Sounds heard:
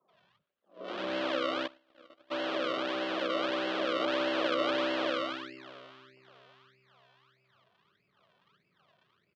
bowed string instrument, musical instrument, music